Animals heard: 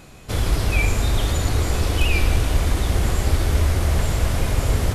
American Robin, unidentified bird